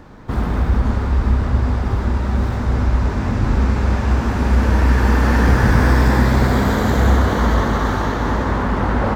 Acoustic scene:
street